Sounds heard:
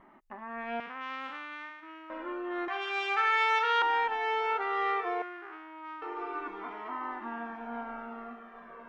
trumpet, brass instrument, musical instrument, music